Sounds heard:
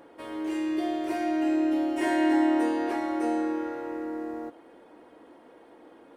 harp, musical instrument, music